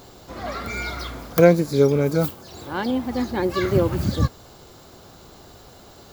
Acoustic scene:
residential area